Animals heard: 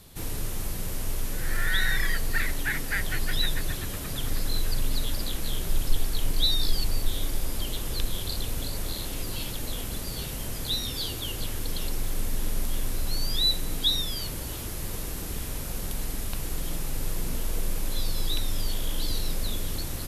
Erckel's Francolin, Eurasian Skylark, Hawaii Amakihi